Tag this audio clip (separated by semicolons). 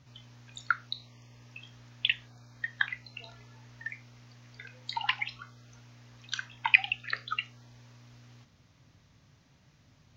water; gout; drop